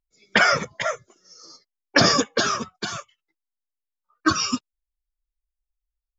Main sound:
cough